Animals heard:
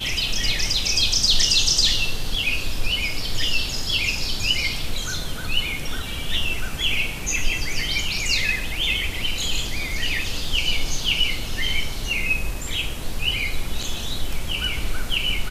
American Crow, American Robin, Chestnut-sided Warbler, Ovenbird, Rose-breasted Grosbeak, Veery